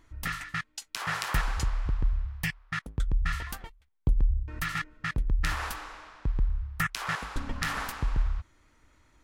TechOddLoop4 LC 110bpm
Odd Techno Loop
loop, odd, techno